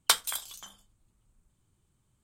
Bottle Smash FF176
1 high pitch, quiet short bottle smash, hammer, liquid
Bottle-smash, bottle-breaking, high-pitch